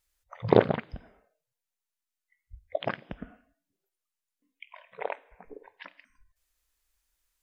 Swallow Zoom H4
Some swallow sounds
engolir, swallow, zoom-h4